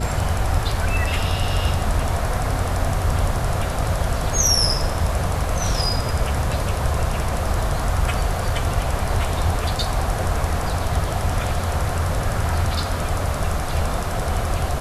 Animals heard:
Red-winged Blackbird